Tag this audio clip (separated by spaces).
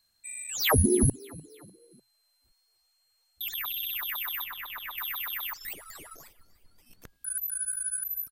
glitch bending toy phone turkish circuit